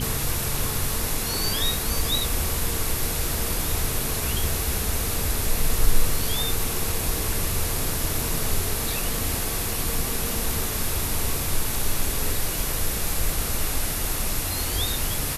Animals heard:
Eurasian Skylark, Hawaii Amakihi